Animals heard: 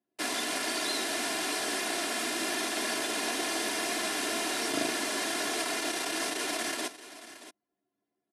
Hawaii Amakihi